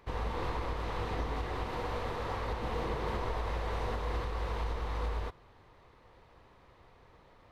Field recording of a train ride in the western outskirts of Paris. I wanted to capture what passengers actually hear when they take that train.
bombardier, field-recording, France, TER, train, train-ride